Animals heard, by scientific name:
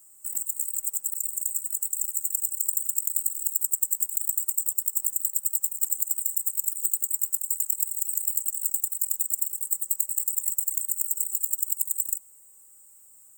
Decticus albifrons